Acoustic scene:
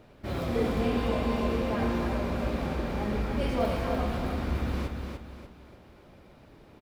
cafe